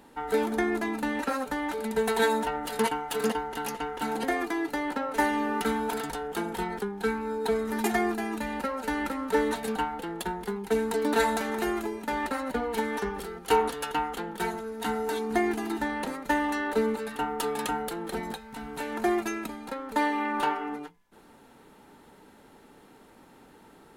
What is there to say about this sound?
balalaika-esque
me playing a small antique 14-string guitar tuned dadgad to make it sound like an ethnic instrument.